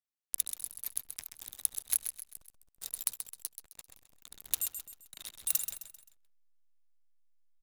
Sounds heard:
keys jangling, domestic sounds and home sounds